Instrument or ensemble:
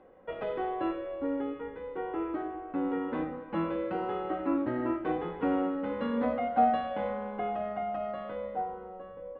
solo piano